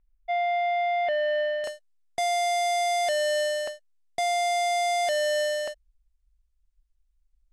Electric tone entry chime
This is an electric chime that you might hear when walking into a store.
chime, electric-chime, electronic-chime, entry-chime